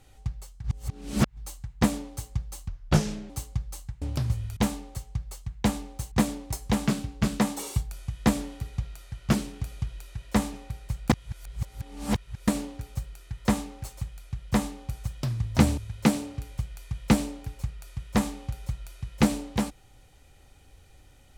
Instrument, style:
drum kit, rock